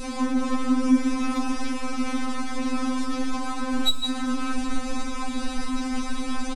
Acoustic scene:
subway station